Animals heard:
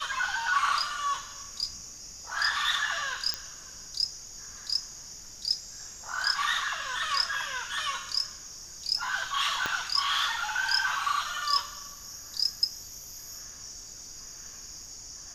Mealy Parrot